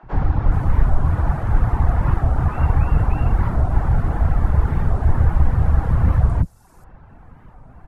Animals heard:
Tufted Titmouse